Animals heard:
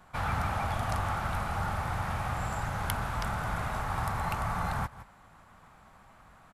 Brown Creeper, Northern Cardinal